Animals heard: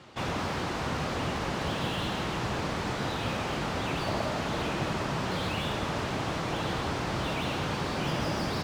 Chestnut-sided Warbler, Red-eyed Vireo